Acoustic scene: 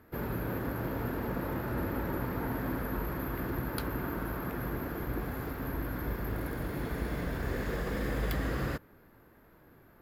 street